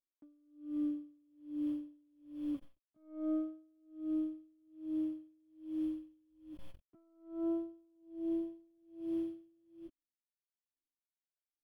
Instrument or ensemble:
electric guitar